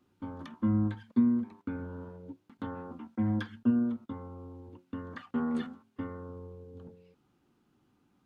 I played some of the mission impossible intro. Changed it up a bit and edited the audio. I speeded up the audio, reversed a few things and tuned down the volume.
loop, impossible, style, guitar, action, bass, mission